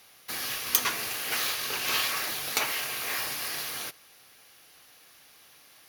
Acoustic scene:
kitchen